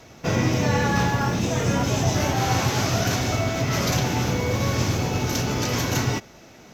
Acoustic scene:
crowded indoor